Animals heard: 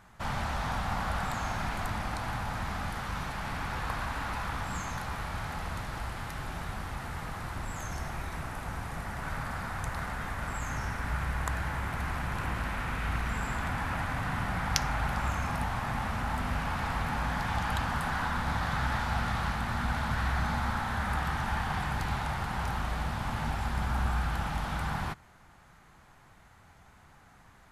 Tufted Titmouse